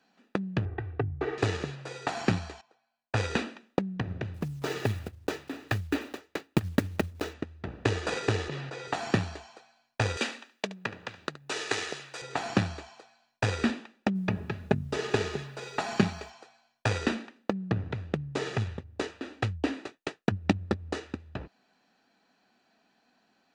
75 bpm Acoustic Broken Tube Attack loop 8
ATTACK LOOPZ 02 is a loop pack created using Waldorf Attack drum VSTi and applying various amp simulator (included with Cubase 5) effects on the loops. I used the Acoustic kit to create the loops and created 8 differently sequenced loops at 75 BPM of 8 measures 4/4 long. These loops can be used at 75 BPM, 112.5 BPM or 150 BPM and even 37.5 BPM. Other measures can also be tried out. The various effects are all quite distorted.
4, 75bpm, drumloop